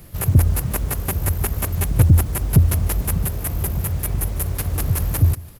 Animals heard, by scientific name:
Kikihia muta